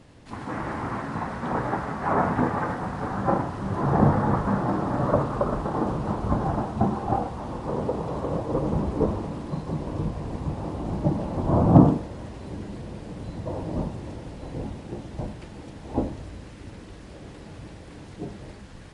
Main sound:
rain